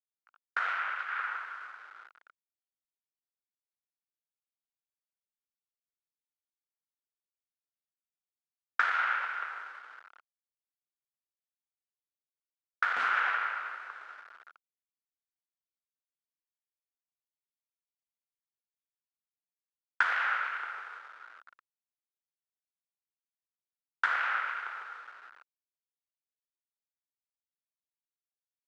Kivääri, kaikuvia laukauksia ulkona, kooste / A rifle or two, echoing, solid shots, exterior, mix
Kiväärillä, välillä kahdella, ammutaan kauempana, kaikua. Paikoin heikkoja latausääniä ja osumia.
Äänitetty / Rec: Kooste arkiston analogisilta nauhoilta / Mix based on archive's analogical tape material
Paikka/Place: Yle Finland / Tehostearkisto / Soundfx-archive
Aika/Date: 1980-luku / 1980s